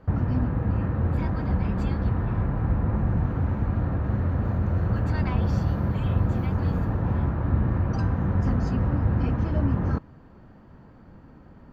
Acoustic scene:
car